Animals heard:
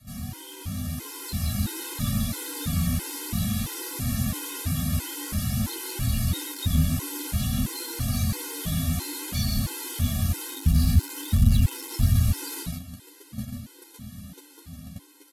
Eurasian Skylark, Hawaii Amakihi